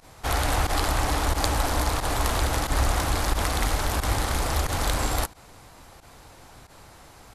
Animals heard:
unidentified bird